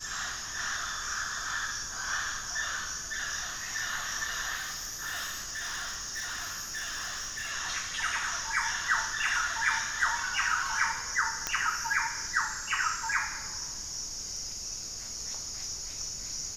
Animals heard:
Mealy Parrot, Thrush-like Wren, unidentified bird